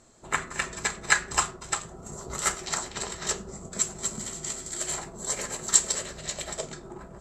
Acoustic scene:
restroom